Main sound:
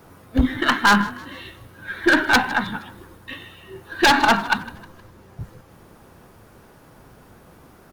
laughter